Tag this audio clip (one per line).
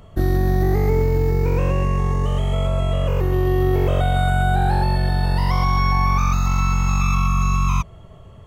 abstract
arp
audio
design
effect
fl
fx
loop
movie
sfx
slow
sound
stretch
studio
time